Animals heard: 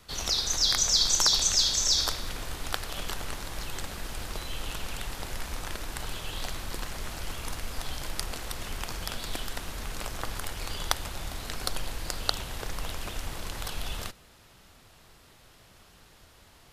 Eastern Wood pewee, Ovenbird, Red-eyed Vireo